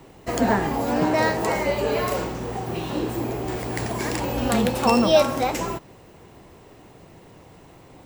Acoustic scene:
cafe